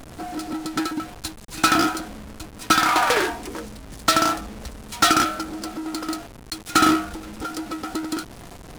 En Drink Dropping
Dropping an Energy Drink can. Could be a soda can too.
can, pop, metal, ting, energy-drink, drop, soda, twang, aluminum